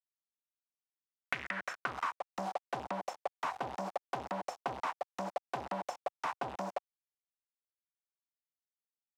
halfstep171bpm
I made this beat in Ableton Live. It's half-step drum and bass.